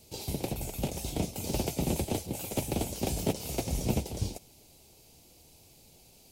Techno retardo drums shmorfed into gurglingness.
glitch, syth, grains, granular